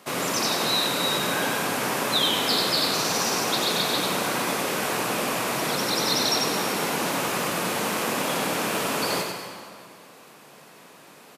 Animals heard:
Fox Sparrow, MacGillivray's Warbler, Mountain Chickadee, Mountain Quail